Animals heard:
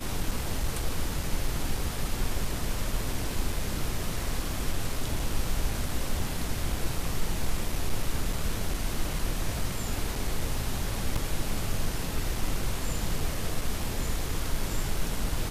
Brown Creeper